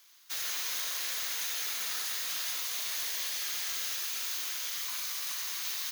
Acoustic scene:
restroom